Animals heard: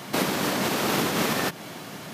Hermit Thrush